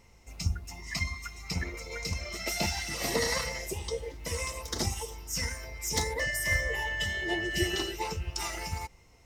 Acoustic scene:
car